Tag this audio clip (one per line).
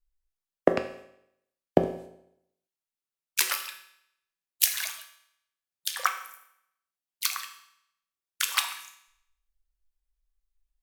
Footstep
Footsteps
dirty
feet
field-recording
foot
game
ground
snow
step
tile
video
walk
water